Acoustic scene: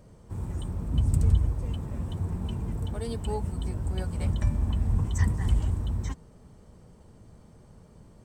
car